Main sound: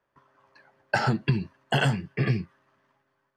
throat clearing